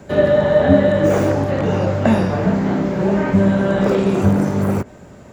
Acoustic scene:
restaurant